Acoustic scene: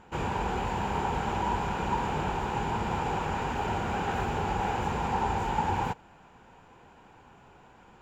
subway